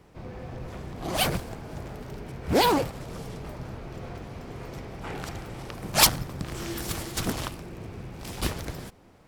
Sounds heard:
zipper (clothing), domestic sounds and home sounds